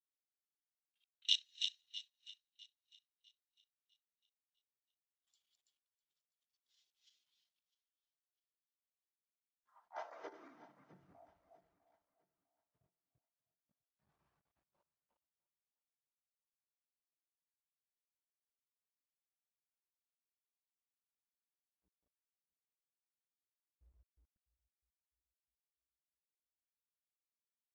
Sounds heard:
footsteps, window open close